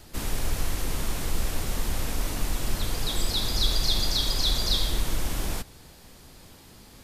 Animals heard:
Ovenbird